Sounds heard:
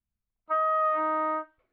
wind instrument and woodwind instrument, musical instrument, music